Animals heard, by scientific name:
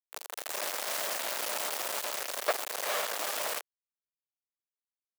Poecilimon superbus